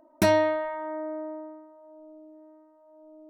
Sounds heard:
acoustic guitar, guitar, plucked string instrument, musical instrument, music